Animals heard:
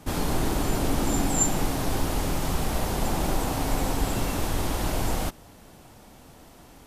Golden-crowned Kinglet, Hermit Thrush